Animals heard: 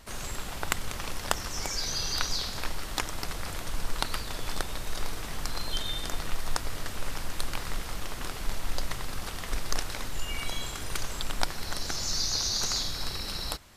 Blackburnian Warbler, Chestnut-sided Warbler, Eastern Wood pewee, Pine Warbler, Wood Thrush